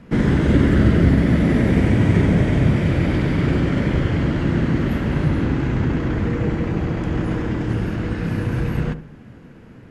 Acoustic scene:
street